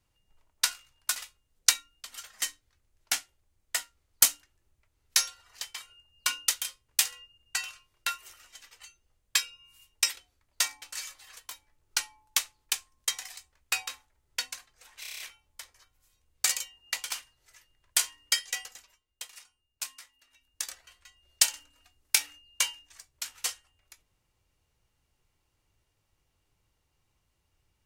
Kitana vs big crobar
Me clashing a Kitana sword on a really big crowbar.
Might sound a bit like some kind of fight.
clash, crobar, fight, Kitana, sword